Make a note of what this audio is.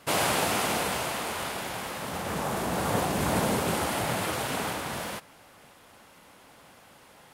AMB Ext Seaside WavesWater ESP
Shore sounds recorded in Almeria on a summer night.
Close recording of the sea using a Zoom H4N.
Enjoy.
ocean, beach, wave, coast, waves, sand, night, water, surf, splash, seaside, shore, summer